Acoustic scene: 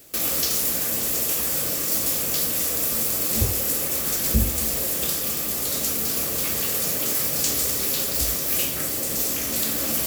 restroom